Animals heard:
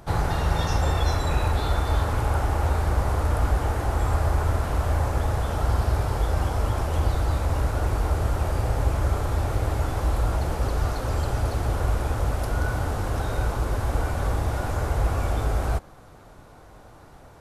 Blue Jay, Canada Goose, Song Sparrow, unidentified bird